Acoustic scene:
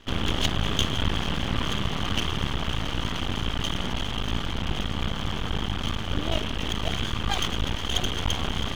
residential area